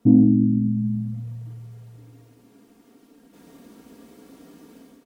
Shaman Hand Frame Drum 05
Shaman Hand Frame Drum
Studio Recording
Rode NT1000
AKG C1000s
Clock Audio C 009E-RF Boundary Microphone
Reaper DAW
hand, shamanic, shaman, drum